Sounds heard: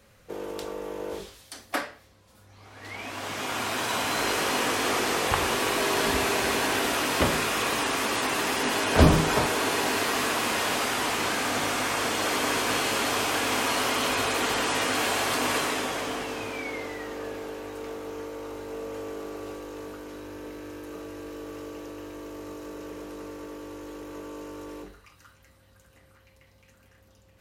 coffee machine, vacuum cleaner, window open close